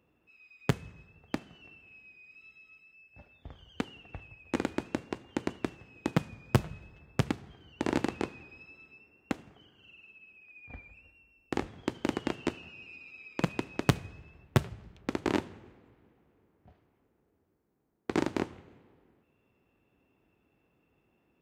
Fuegos 2016 Binaural
2016 Fireworks recorded with a Soundfield SPS200 on a Aeta 4Minx, processed by HarpexB
2016, ambisonic, Binaural, Fireworks, soundfield, sps200